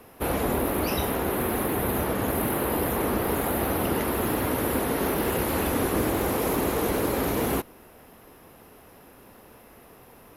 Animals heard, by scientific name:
Telmapsalta hackeri